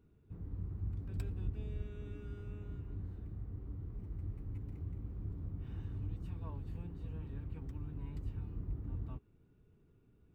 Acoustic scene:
car